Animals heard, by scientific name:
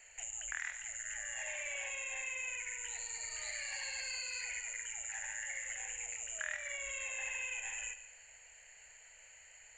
Elachistocleis matogrosso, Leptodactylus podicipinus, Physalaemus albonotatus, Physalaemus cuvieri, Pithecopus azureus, Rhinella scitula